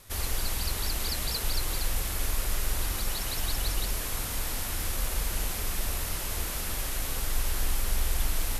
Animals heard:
Hawaii Amakihi